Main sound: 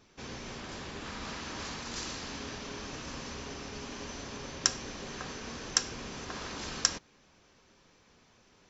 valve